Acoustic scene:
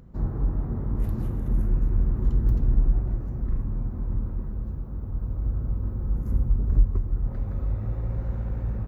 car